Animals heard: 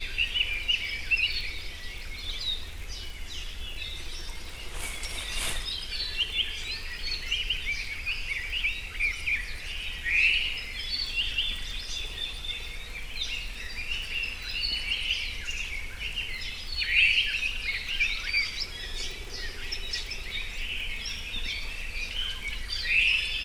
Apapane, Hawaii Akepa, Iiwi, Omao, Red-billed Leiothrix